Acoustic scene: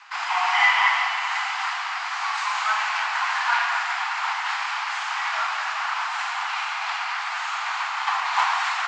subway station